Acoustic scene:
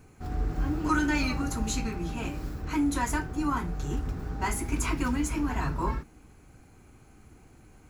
bus